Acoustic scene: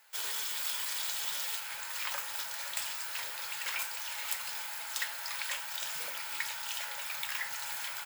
restroom